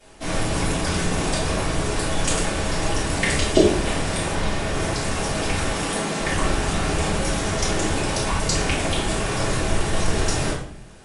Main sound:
rain